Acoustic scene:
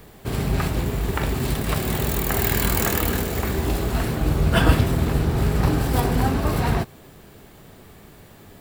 residential area